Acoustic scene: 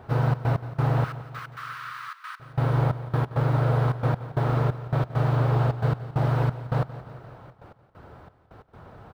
elevator